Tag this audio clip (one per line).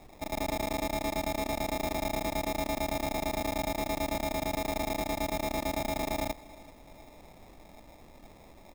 dialogue
high
text
video
blip
voice
games
sample
game